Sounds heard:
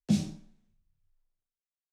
snare drum, drum, percussion, musical instrument, music